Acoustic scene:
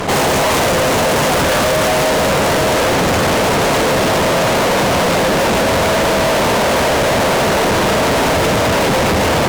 subway